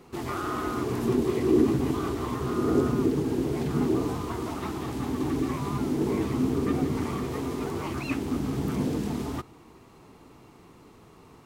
Greylag Geese honking, airplane overheading, and some noise of wind on reed and grasses. Sennheiser MKH60 + MKH30 into Shure FP24 and Edirol R09 recorder